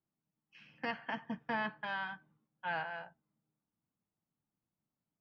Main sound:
laughter